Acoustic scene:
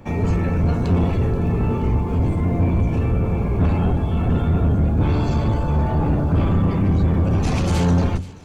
cafe